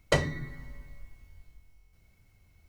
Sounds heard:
piano, keyboard (musical), musical instrument, music